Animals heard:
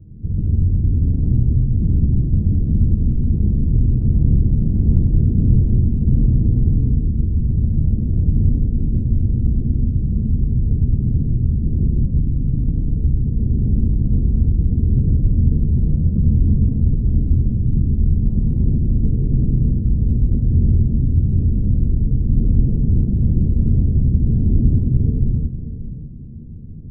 Wood Duck